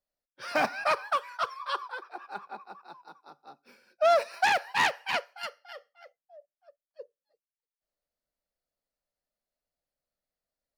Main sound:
laughter